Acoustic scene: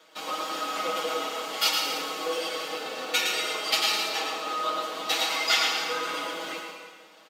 cafe